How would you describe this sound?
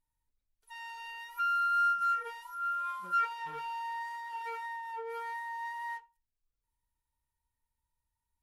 Part of the Good-sounds dataset of monophonic instrumental sounds.
instrument::flute
note::F
octave::5
midi note::65
good-sounds-id::3185
Intentionally played as an example of bad-richness